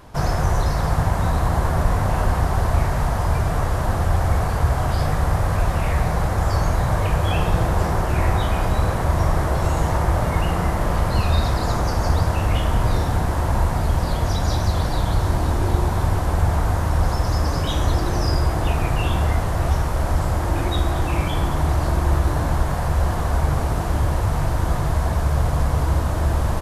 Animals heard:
Chestnut-sided Warbler, Gray Catbird, Yellow Warbler